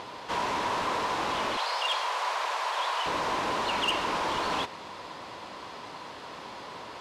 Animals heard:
Red-eyed Vireo